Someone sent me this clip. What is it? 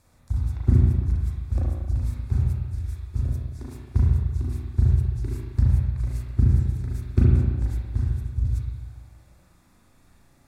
Footsteps, medium pace on wood floor with socks